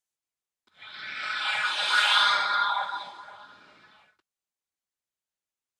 speeder flyby
Made with me blowing into a pvc pipe.